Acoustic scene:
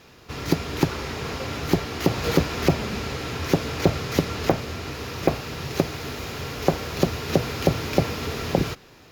kitchen